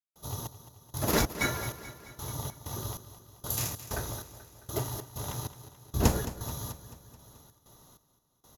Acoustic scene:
kitchen